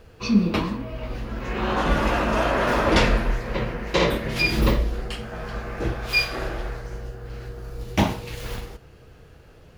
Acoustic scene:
elevator